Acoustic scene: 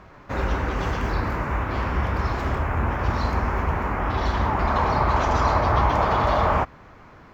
residential area